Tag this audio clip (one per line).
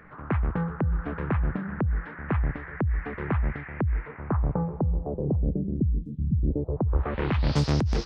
cool
music
beat
disco
retro